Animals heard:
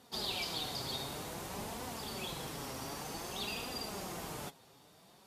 Black-throated Green Warbler, Ovenbird, Red-eyed Vireo